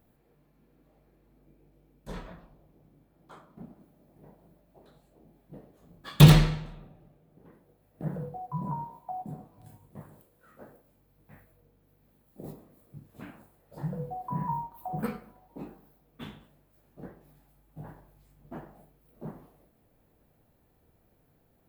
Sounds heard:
door open close, footsteps, phone ringing